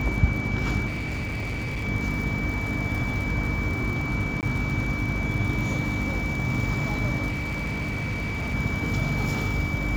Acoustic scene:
street